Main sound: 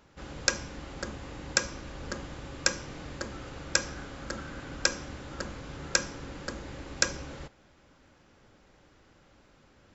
valve